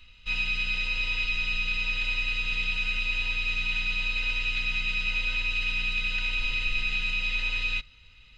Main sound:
vacuum cleaner